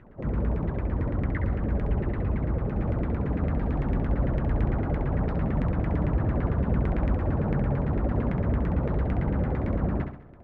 Recording of a flock of fieldfares chattering in a tree. Recorded in otherwise open grassland with the distant noises from a city. MKH60 microphones into Oade FR2-le recorder.
birds, field-recording, birdsong, chatter, fieldfares, fieldfare